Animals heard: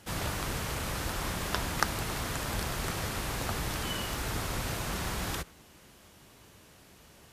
Hermit Thrush